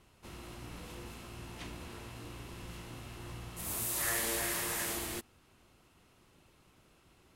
0334 Water machine
Machine with pressure water for cleaning. Motorbike. Jungang Market.
20120629
field-recording, korea, machine, market, seoul, water